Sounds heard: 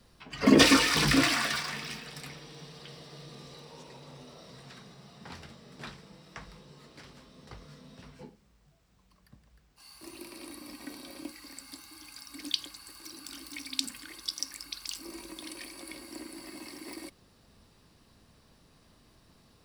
footsteps, running water, toilet flushing